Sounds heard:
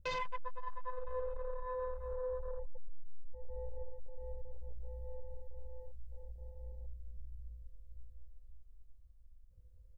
piano, keyboard (musical), musical instrument, music